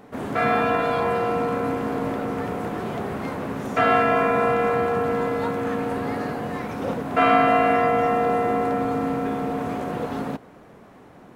Kremlin chimes on Red Square at midnight
chimes, midnight, square, russia, red, moscow, field-recording, kremlin, city